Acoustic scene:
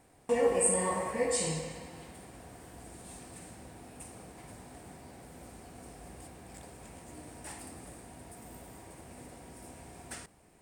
subway station